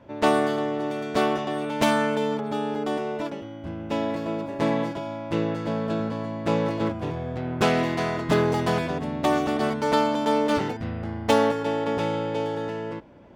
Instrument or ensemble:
acoustic guitar